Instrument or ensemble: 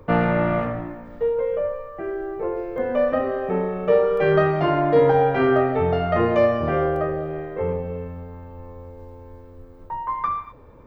solo piano